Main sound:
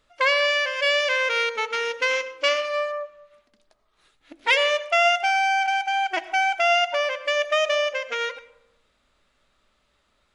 saxophone